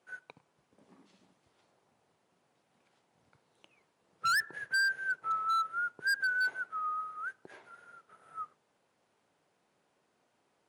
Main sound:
singing